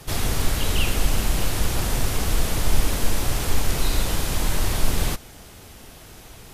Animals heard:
Red-eyed Vireo